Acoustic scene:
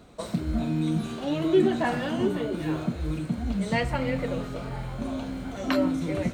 crowded indoor